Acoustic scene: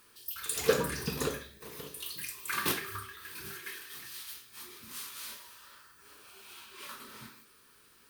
restroom